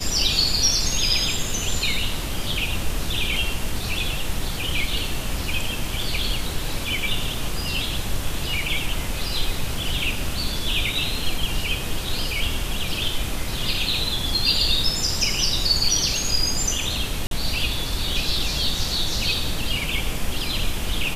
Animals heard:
Eastern Wood pewee, Ovenbird, Red-eyed Vireo, Winter Wren